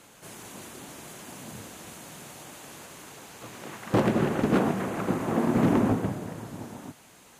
Rain and Thunders
thunders and rain sounds recorder in 2014 with tascamDR07 in México, the sounds were mixed in adobe audition